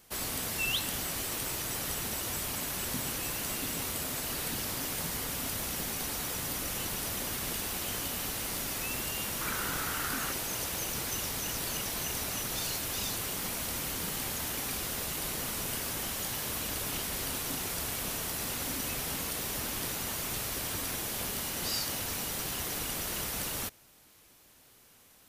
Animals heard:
Red-backed Scrub-Robin